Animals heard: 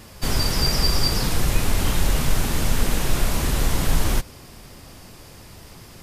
Swainson's Thrush, Yellow-rumped Warbler